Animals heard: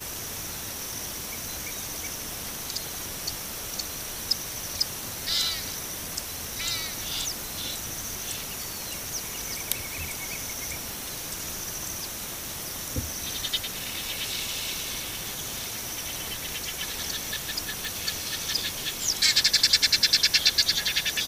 Egyptian Goose